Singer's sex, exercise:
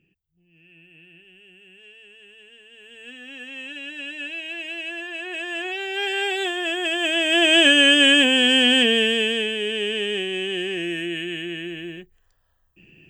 male, scales